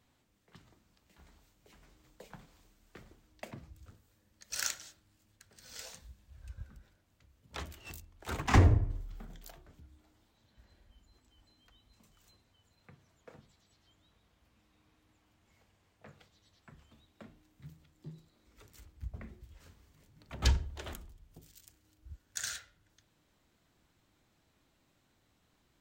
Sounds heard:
footsteps, window open close